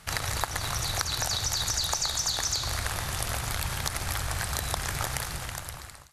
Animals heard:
Black-capped Chickadee, Ovenbird